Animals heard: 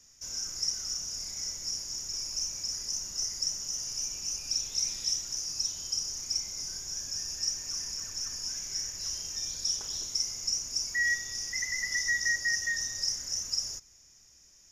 Black-faced Antthrush, Collared Trogon, Dusky-capped Greenlet, Hauxwell's Thrush, Lemon-throated Barbet, Thrush-like Wren, Wing-barred Piprites, Yellow-margined Flycatcher, unidentified bird